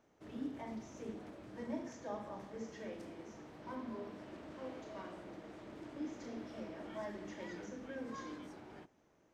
Berlin mainstation april18th2010a
Arriving and departing trains and announcements at Berlin main station, lower deck. Zoom H2
announcement, train, station